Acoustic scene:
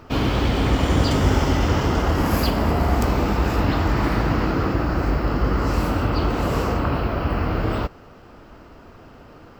street